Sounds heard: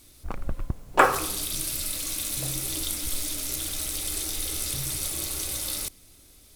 water tap and faucet, liquid, domestic sounds and home sounds